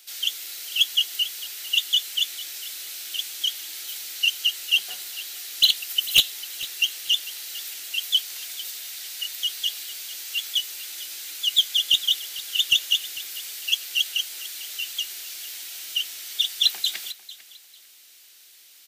A three-week-old Black Jersey Giant chick chirping. Recorded on iPhone 4s, processed in Reaper.
baby-chicken, cheep, chick, chirp